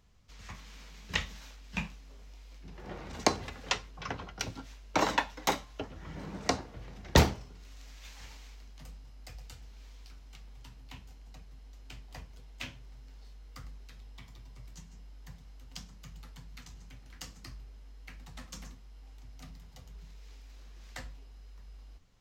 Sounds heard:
footsteps, keyboard typing, wardrobe drawer open close